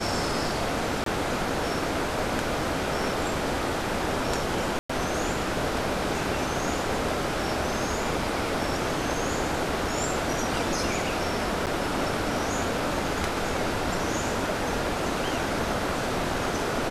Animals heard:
Buff-throated Saltator